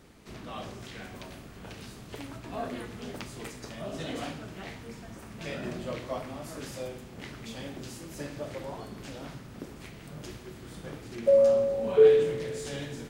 Airport Passage Brisbane 5
Ambient sounds of people passing on a hard floor in a long passage between a terminal and the main airport lobby. Recording chain: Panasonic WM61-A microphones - Edirol R09HR